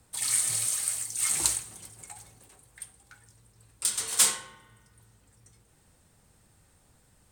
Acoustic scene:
kitchen